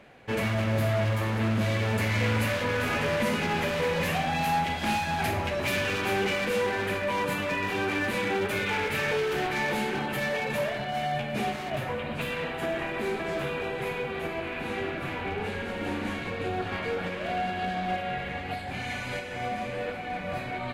South Kensington - Busker in station
london, ambience, soundscape, ambient, city, background-sound, ambiance, general-noise, atmosphere, field-recording